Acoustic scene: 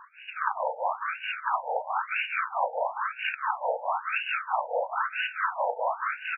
street